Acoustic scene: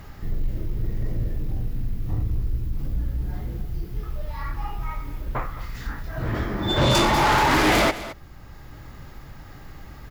elevator